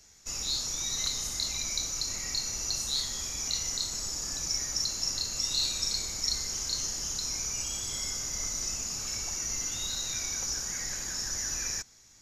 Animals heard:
Buff-throated Woodcreeper, Hauxwell's Thrush, Piratic Flycatcher, Russet-backed Oropendola